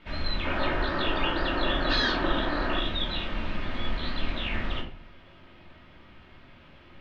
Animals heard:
Eurasian Skylark, Hawaii Amakihi